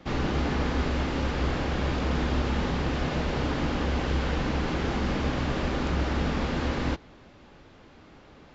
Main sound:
fan